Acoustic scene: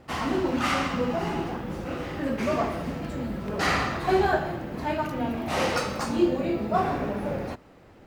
restaurant